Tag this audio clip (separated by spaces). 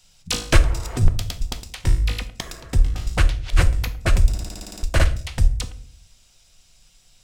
synthesizer chords digital samples sample melody video hit game loops drums awesome music sounds